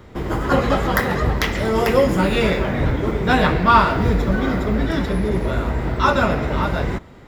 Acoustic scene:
residential area